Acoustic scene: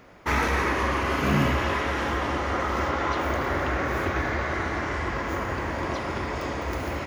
street